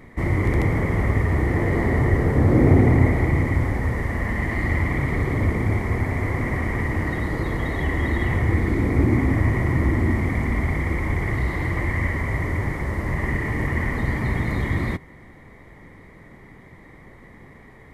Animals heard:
Veery